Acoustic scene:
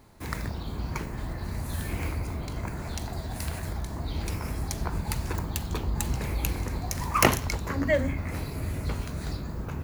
park